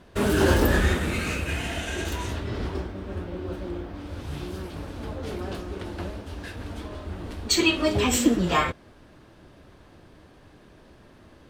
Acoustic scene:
subway